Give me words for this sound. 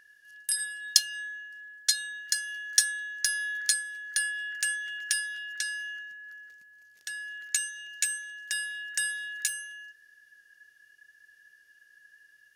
METAL SFX & FOLEY, iregulare and faster Light metal taps and rattles
Some metal based sounds that we have recorded in the Digital Mixes studio in North Thailand that we are preparing for our sound database but thought we would share them with everyone. Hope you like them and find them useful.
rattle, Ed, Alex, tap, Mixes, Sheffield, Digital, Boyesen, metal, scrape